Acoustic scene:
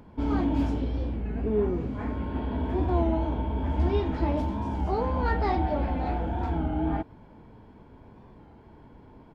subway